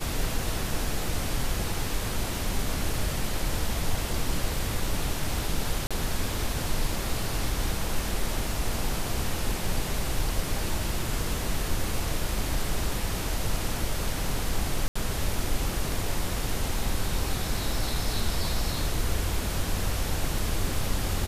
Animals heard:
Ovenbird